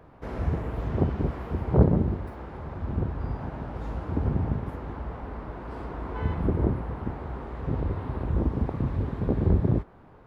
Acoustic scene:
street